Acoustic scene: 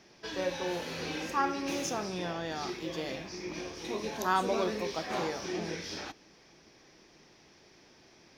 restaurant